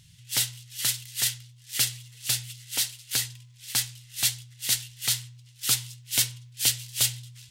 Jerusalema 124 bpm - Shekere - clap rhythm 4 bars
This is part of a set of drums and percussion recordings and loops.
Shekere playing the rhythm of the hand claps.
I felt like making my own recording of the drums on the song Jerusalema by Master KG.
loop, percussion, rhythm, shekere